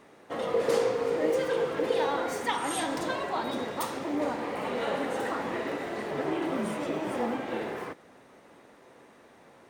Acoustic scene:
subway station